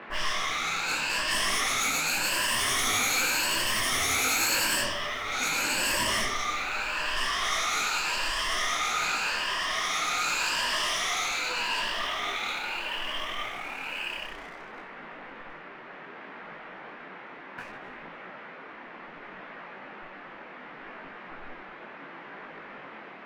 A mono field-recording of an angle grinder grinding steel weldmesh on a wooden bench initially, then on a concrete floor. Rode NTG-2 > FEL battery pre-amp > Zoom H2 line in.